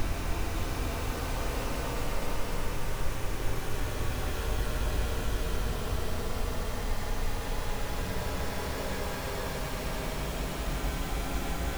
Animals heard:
Red-eyed Vireo